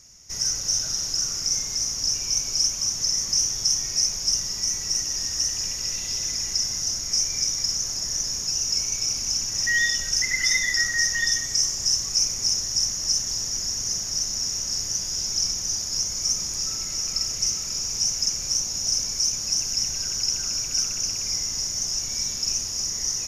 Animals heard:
Black-capped Becard, Black-faced Antthrush, Collared Trogon, Gray Antwren, Hauxwell's Thrush, Pygmy Antwren, Undulated Tinamou, Yellow-margined Flycatcher